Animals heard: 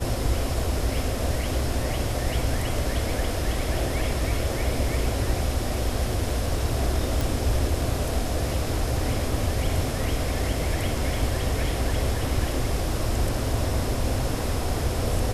Northern Cardinal